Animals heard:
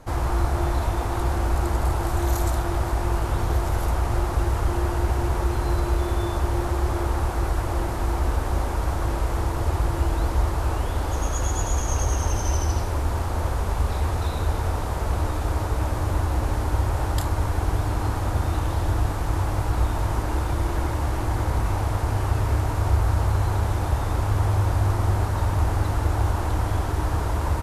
Black-capped Chickadee, Downy Woodpecker, unidentified bird